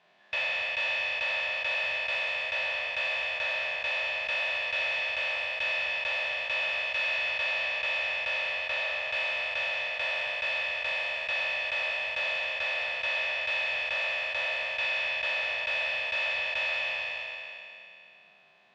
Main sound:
drip